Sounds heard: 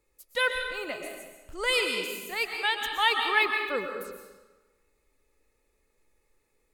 female speech and woman speaking, yell, speech, human voice, shout